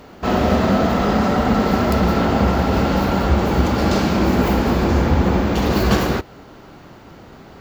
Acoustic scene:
subway station